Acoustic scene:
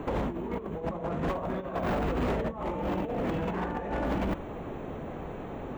cafe